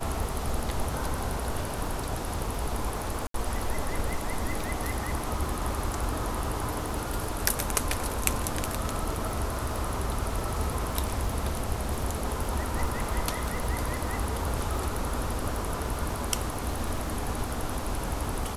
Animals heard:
White-breasted Nuthatch